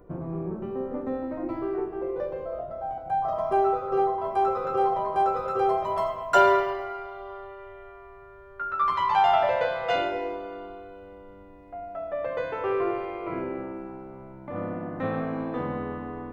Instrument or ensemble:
solo piano